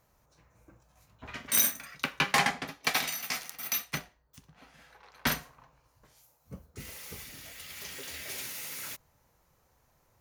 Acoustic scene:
kitchen